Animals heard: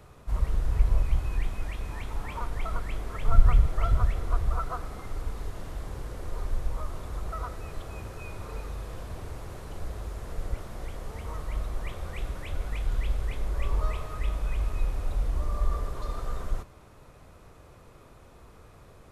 Canada Goose, Northern Cardinal, Tufted Titmouse